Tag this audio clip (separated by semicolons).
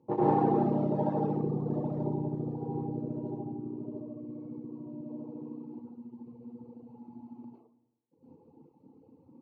acoustic; guitar; pad; trem; tremolo